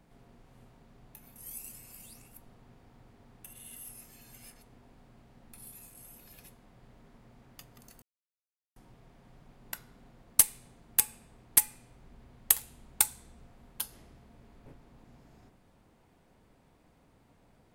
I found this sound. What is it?
Knife Sharpening
Two kitchen knives sharpening then clinking against each other.
draw, scrape, Sword, Clinking, percussion, kitchen, Sharpening, knife, hit, metal, Sharp